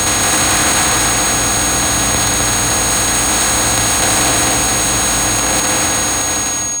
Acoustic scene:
kitchen